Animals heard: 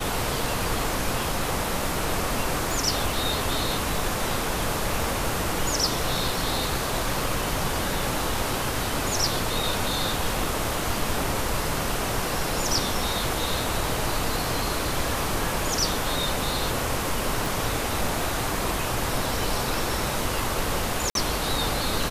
Mountain Chickadee, Yellow-rumped Warbler